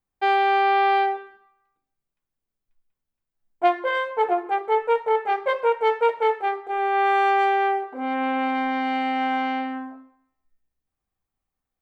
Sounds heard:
brass instrument, musical instrument, music